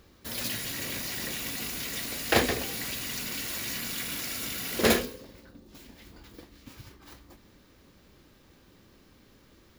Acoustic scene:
kitchen